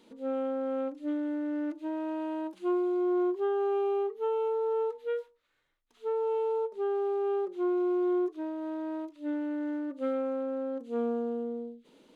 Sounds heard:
wind instrument and woodwind instrument, musical instrument, music